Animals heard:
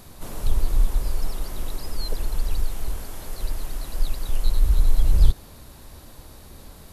Eurasian Skylark